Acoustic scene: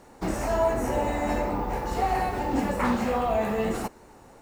cafe